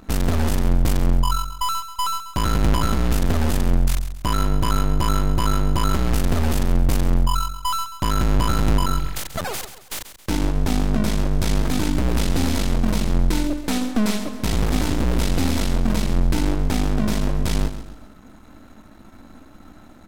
8-bit Gabber Piece 2
Piece of an 8-bit inspired Gabber track of mine. Ableton Live, with the free VST's: Toad and Peach, and more
rhythmic, techno, hakkuh, 8-bits